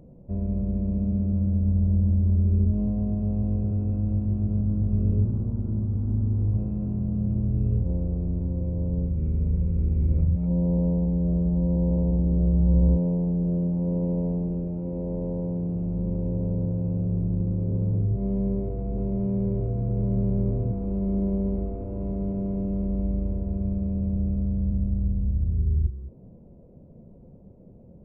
a space sounding ambient sound backwards
Game, Fi, Sci, Sound